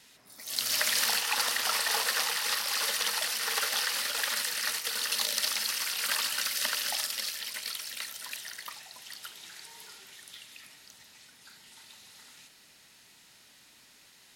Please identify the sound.
Water Pipes 03
flow, liquid, pipes, stream, water